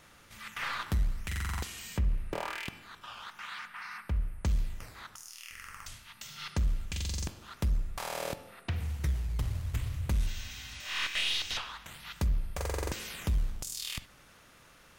Glitch Drum loop 9g - 8 bars 85 bpm
Loop without tail so you can loop it and cut as much as you want.